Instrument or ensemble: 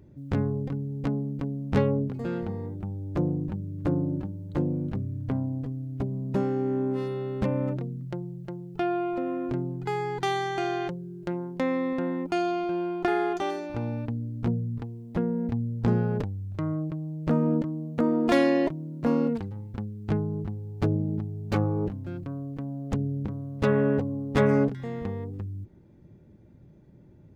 acoustic guitar